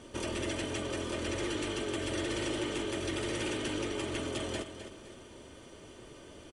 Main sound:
motorcycle